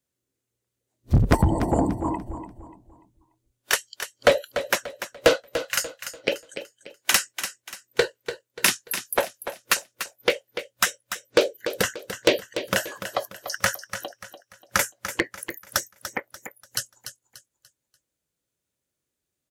fast walking with crutches on tile
walking quickly with a set of crutches on a tile floor